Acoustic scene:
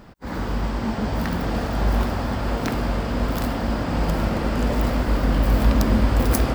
residential area